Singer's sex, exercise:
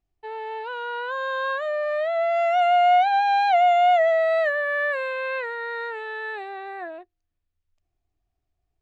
female, scales